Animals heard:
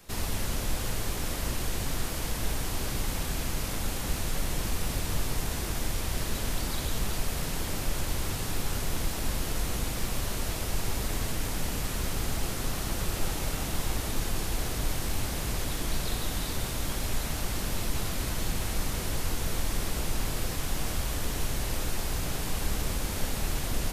Common Yellowthroat